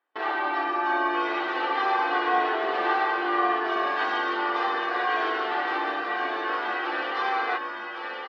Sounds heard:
church bell, bell